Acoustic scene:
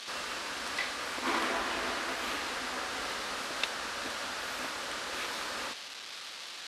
residential area